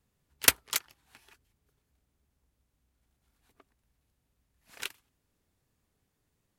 Stapling papers 01
Stapling papers with a metal stapler
paper, office, clicking, click, spring, stapler, metal, crunch, staple, OWI